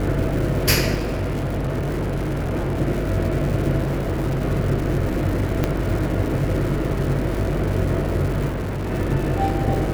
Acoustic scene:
elevator